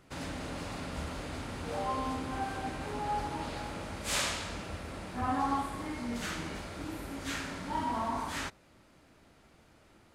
Train arrival
Another ambience from the outside of the train station, with also multipal ans typical sounds. plus the arriving of a train